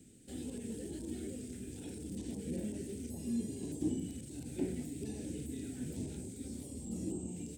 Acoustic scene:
restaurant